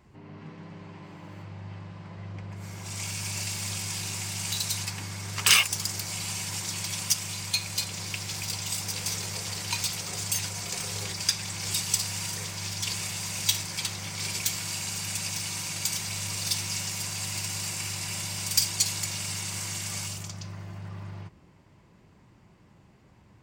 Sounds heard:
cutlery dishes, microwave, running water